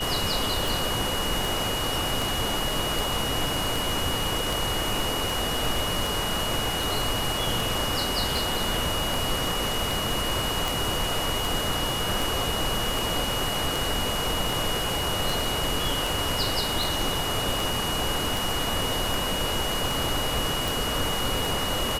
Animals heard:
Fox Sparrow